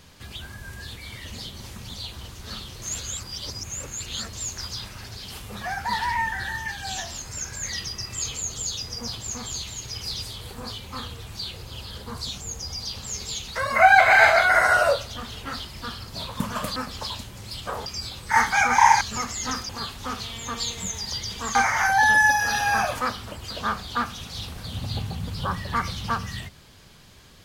farm rooster duck birds 210410 0063
recording at a farm with lots of animals